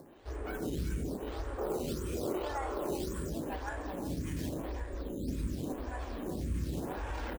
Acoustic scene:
bus